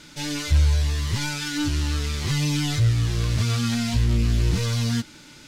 Simple Bass 3
Simple distortion bass.
bass, distortion, riff, sharp